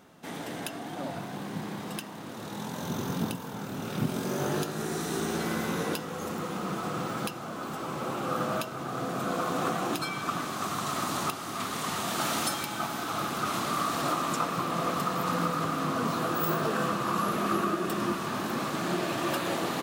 flinders st trams
trams outside Flinders St Station Melbourne Australia
city, field-recording, traffic, Melbourne, trams, people